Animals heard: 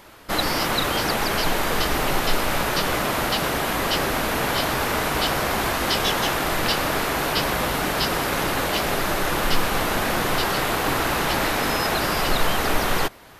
White-crowned Sparrow